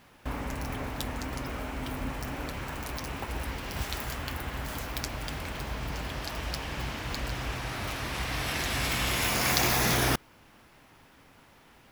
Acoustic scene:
street